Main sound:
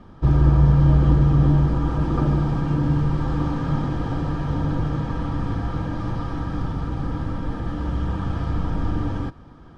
fire